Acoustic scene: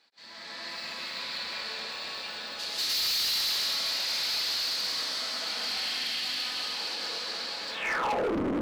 cafe